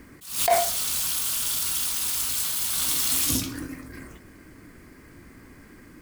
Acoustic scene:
restroom